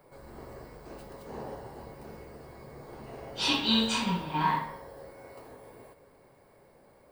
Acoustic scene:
elevator